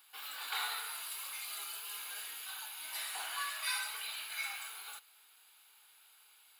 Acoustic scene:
crowded indoor